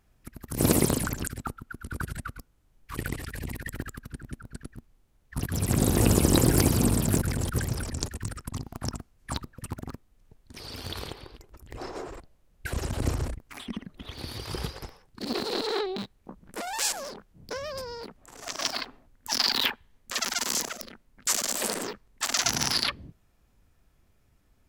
Something to create spider sounds from I hope